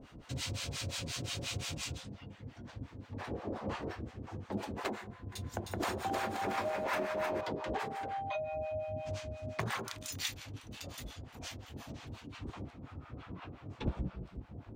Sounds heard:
bell ringing, cutlery dishes, door open close, footsteps, keychain, running water, wardrobe drawer open close